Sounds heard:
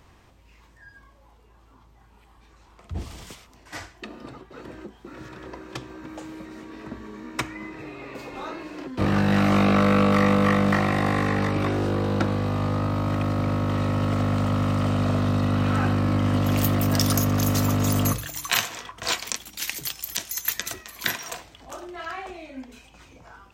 coffee machine, keychain